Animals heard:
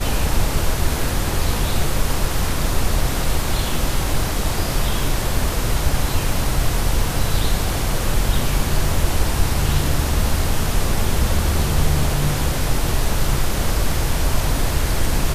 Red-eyed Vireo